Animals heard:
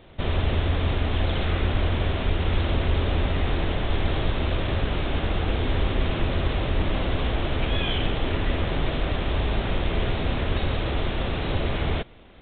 Blue Jay